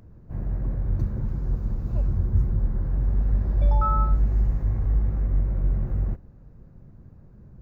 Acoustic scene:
car